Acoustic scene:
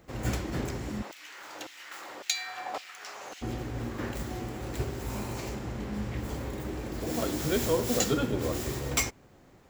restaurant